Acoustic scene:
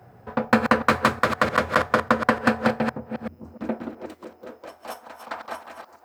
kitchen